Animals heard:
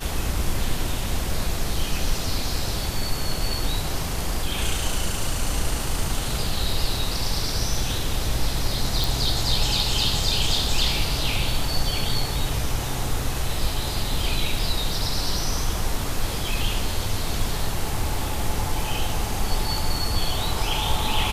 Black-throated Blue Warbler, Black-throated Green Warbler, Mourning Warbler, Ovenbird, Red Squirrel, Red-eyed Vireo, Scarlet Tanager